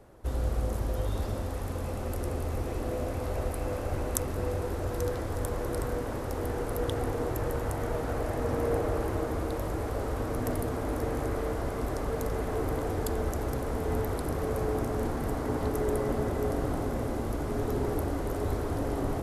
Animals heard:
Northern Cardinal